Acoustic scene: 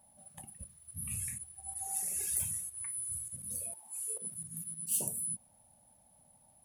elevator